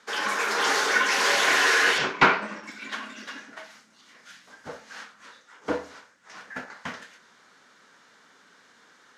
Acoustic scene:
restroom